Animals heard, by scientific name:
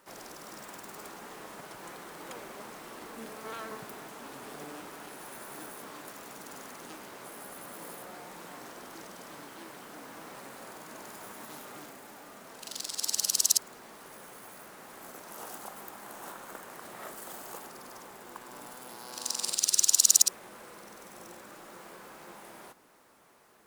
Chorthippus apicalis